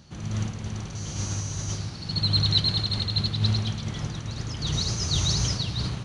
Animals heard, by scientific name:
Magicicada cassini